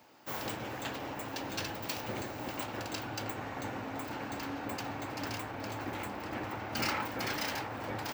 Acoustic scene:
bus